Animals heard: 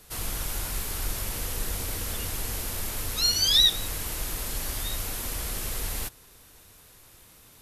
Hawaii Amakihi